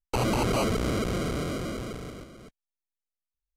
8-bit explosion
A video game sound effect made with Famitracker that could sound like an explosion
blast, explode, explosion, game, kaboom, old, powerful, retro, video